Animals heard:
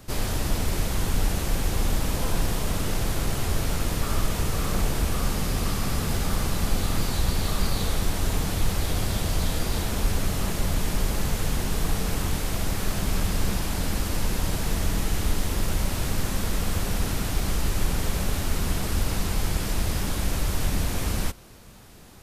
American Crow, Dark-eyed Junco, Ovenbird